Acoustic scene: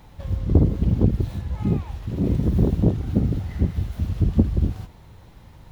residential area